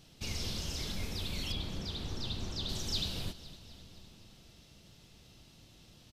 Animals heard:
Ovenbird, Red-eyed Vireo, Rose-breasted Grosbeak